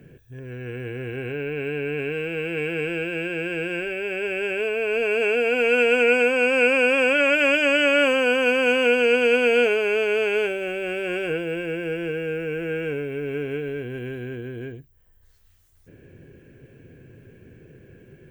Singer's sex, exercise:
male, scales